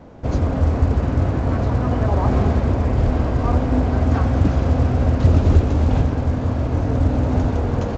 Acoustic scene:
bus